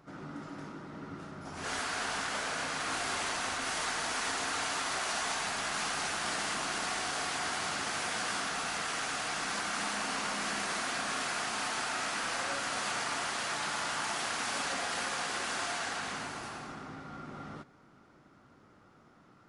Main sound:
power saw